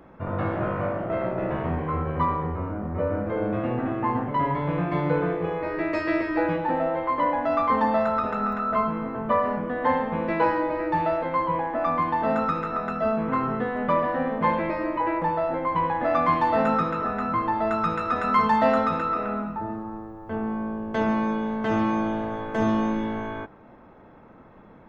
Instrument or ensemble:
solo piano